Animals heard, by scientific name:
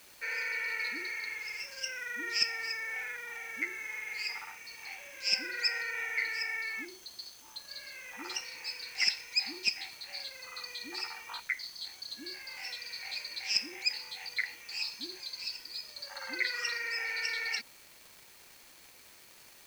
Boana raniceps, Dendropsophus minutus, Dendropsophus nanus, Leptodactylus labyrinthicus, Phyllomedusa sauvagii, Physalaemus albonotatus, Pithecopus azureus, Scinax fuscovarius